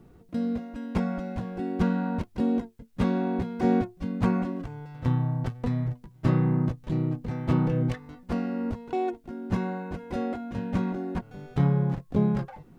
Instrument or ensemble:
acoustic guitar